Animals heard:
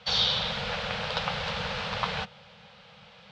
Ovenbird